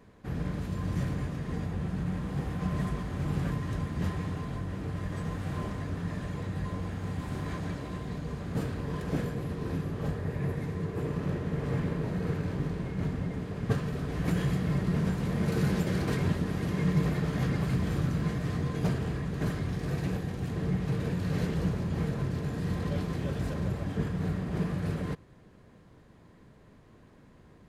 blue tram 1
Riding "blue tramway" old tram in Barcelona, Spain. Recorded with Zoom H4.
You can find also part II-blue_tram_2, made at the same day.
city, field-recording, traffic, tram